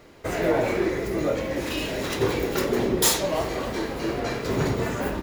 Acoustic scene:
crowded indoor